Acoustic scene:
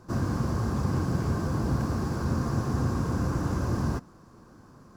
subway